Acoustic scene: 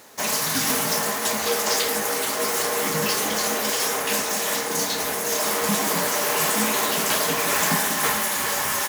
restroom